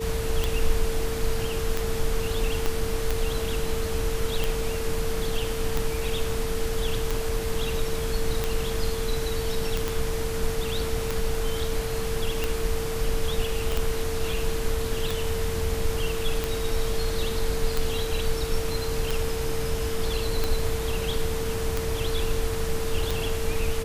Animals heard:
Red-eyed Vireo, Winter Wren